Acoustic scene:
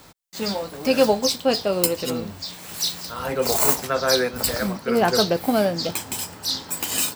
restaurant